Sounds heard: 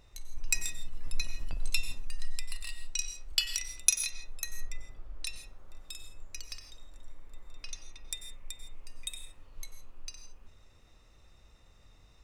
chink and clink, glass